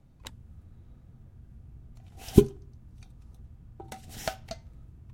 Jar Cap Suck
Taking of the cap to a jar. Nice suction effect
off, jar, cap, suck